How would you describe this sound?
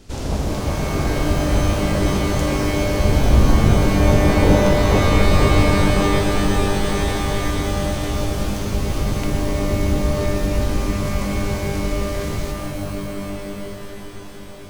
End Of Summer Rain On A The Hague Balcony
A end of summer rain/thunder recording on a balcony in the city of The Hague, The Netherlands.
thunder, city, balcony, rain, the-hague, den-haag